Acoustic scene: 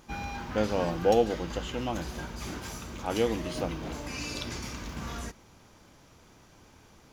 restaurant